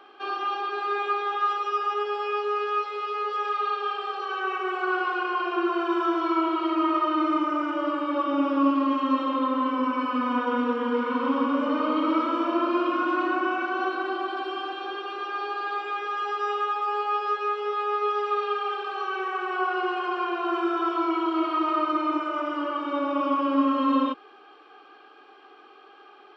Scary Siren (Air Raid, Tornado, Nuke)
[WARNING] |This audio contains sound that may make people feel uneasy and anxious. Please listen with caution.|
This is a 3 minute long sound of HORROR! You may use this in horror movies, for War movies, a remake of Twister, even anything you want!
air-raid, warning